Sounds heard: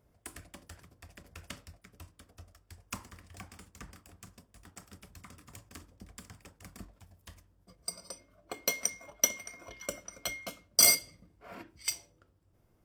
cutlery dishes, keyboard typing